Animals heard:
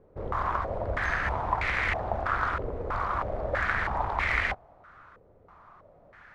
Hairy Woodpecker